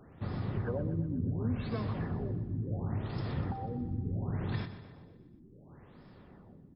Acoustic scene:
car